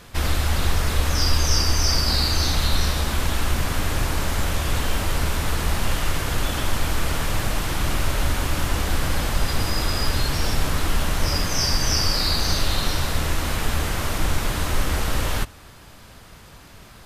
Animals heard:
Black-throated Green Warbler, Louisiana Waterthrush